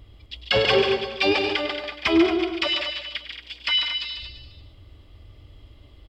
Funk guitar in E 1 bar 114b
Funky guitar loop 114bpm